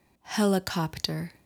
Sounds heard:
female speech and woman speaking, human voice, speech